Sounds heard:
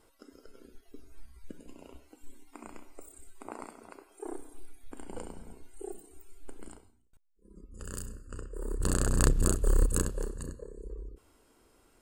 purr, cat, domestic animals and pets, animal